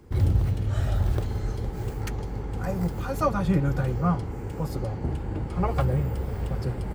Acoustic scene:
car